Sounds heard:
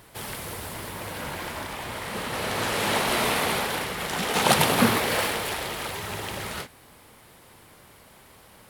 waves and surf, ocean, water